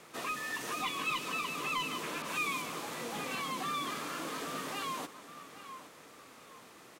20150720 seagull.colony.distant
Longish, nocturnal take of seagulls screeching at some distance near Ringstad, Vesteralen, Norway. Primo EM172 capsules inside widscreens, FEL Microphone Amplifier BMA2, PCM-M10 recorder